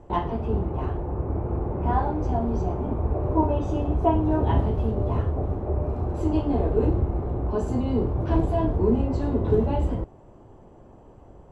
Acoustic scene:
bus